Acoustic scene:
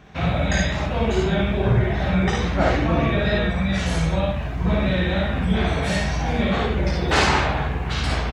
restaurant